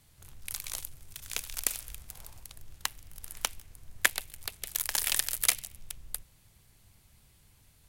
Ice Crack 4
crack, melt, ice-crack, foley, ice, break